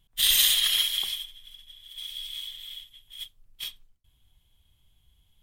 A bicycle pump recorded with a Zoom H6 and a Beyerdynamic MC740.